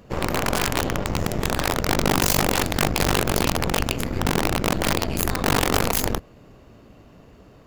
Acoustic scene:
subway